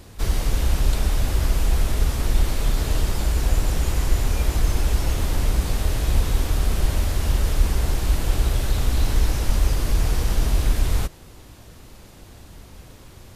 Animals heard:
Yellow-rumped Warbler